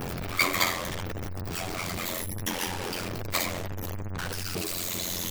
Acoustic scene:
kitchen